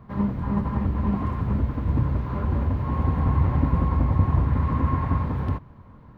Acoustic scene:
car